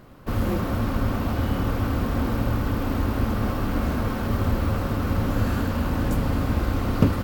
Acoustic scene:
bus